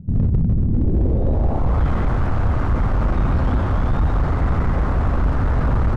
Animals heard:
Eastern Wood-Pewee